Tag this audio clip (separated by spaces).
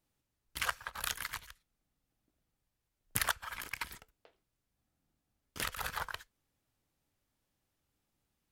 bark harder-crackling interior tree wood